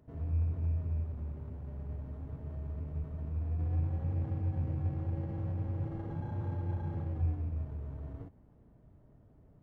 Short recording of Winter wind against Velux window of a converted chapel, December 1998. Recording made with a Shure SM58 to Tascam DAT recorder. No effects or enhancements.